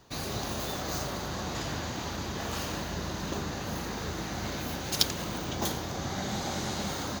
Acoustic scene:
residential area